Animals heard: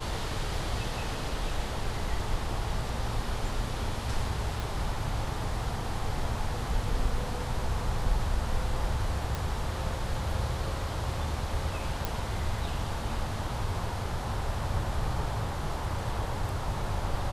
Baltimore Oriole, Ovenbird